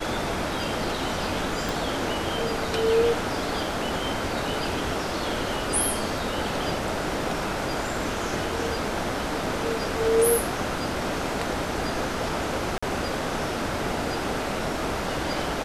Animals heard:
White-tipped Dove